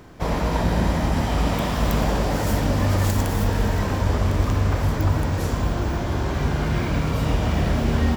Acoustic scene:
street